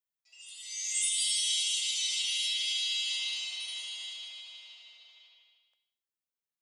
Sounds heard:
chime, bell